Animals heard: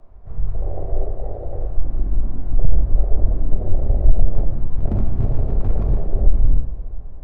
American Goldfinch, Red-winged Blackbird